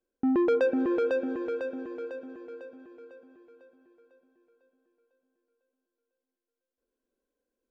alert1 : (50% distortion)
Ascending synth jingle, usefull as an alert in your game or app.
alert, app, beep, beeps, bleeps, computer, design, game, game-sfx, gui, interface, jingle, menu, modern, musicall, notification, ui, up, warning